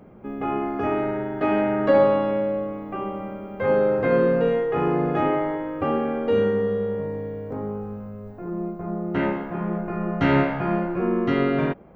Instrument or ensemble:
solo piano